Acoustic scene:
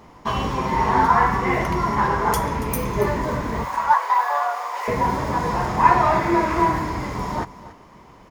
crowded indoor